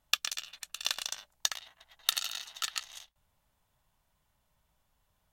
Dropping single glass mancala pieces into the cups of the board.